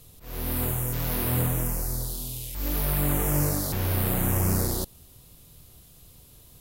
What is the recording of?
biggish saw synth e e g b 102 bpm-01
biggish saw synth d a b e 198 bpm
acid, synth, electro, house, wave, bass, dub-step, rave, dance, trance, electronic, saw, techno, loop, club